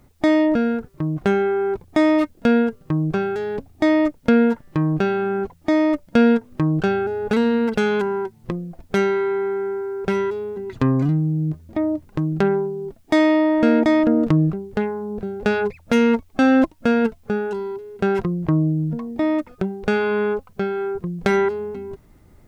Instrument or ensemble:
acoustic guitar